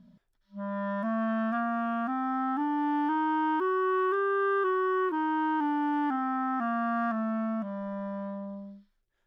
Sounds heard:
wind instrument and woodwind instrument, musical instrument, music